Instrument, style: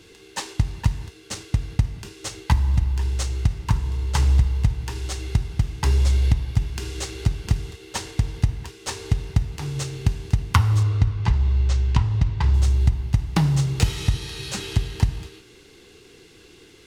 drum kit, latin